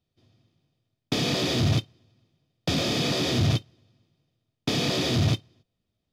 135 Grunge low gut 03
bit, blazin, crushed, distort, gritar, guitar, synth, variety